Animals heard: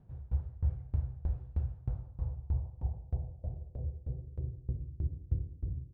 Red-eyed Vireo